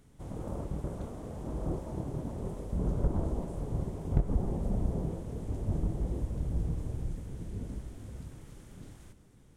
This is a pack of the very best recordings of thunder I made through April and May of this year. Many very loud and impressive thunder cracks, sometimes peaking the capabilities of my Tascam DR-03. Lots of good bass rumbles as well, and, as I always mention with such recordings, the actual file is much better quality than the preview, and be sure you have good speakers or headphones when you listen to them.
bass, thunder, pour, cats-and-dogs, rain, boom, deep, crack, loud, pitter-patter, lightning, rumble, splash, water